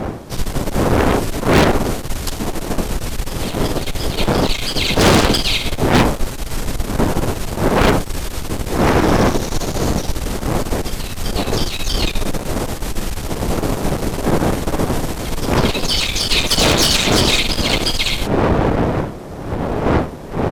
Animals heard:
Northern Parula, Ovenbird